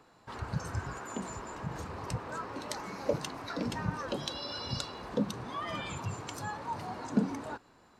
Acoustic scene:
park